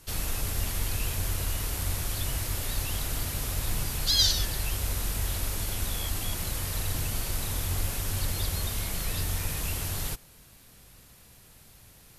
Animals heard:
Hawaii Amakihi